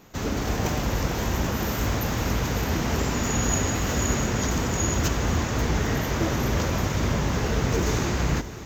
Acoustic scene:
street